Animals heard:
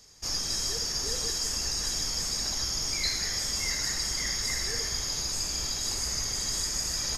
Amazonian Motmot, Buff-throated Woodcreeper, unidentified bird